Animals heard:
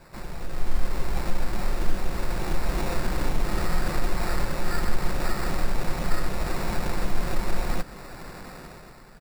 American Crow, American Robin, Red-eyed Vireo